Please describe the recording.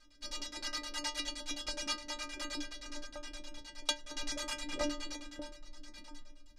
noises from a heavy-duty jacket being put on: nylon fabric rubbing, velcro, zipper and clip. Shure WL183, Fel preamp, Edirol R09 recorder